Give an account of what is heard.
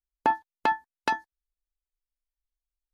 Glass Strikes 01
Multiple strikes to glass plate/window; not breaking.
break-glass, glass, Glass-break, glass-shatter, shatter-glass, shatterglass-smash, smash-glass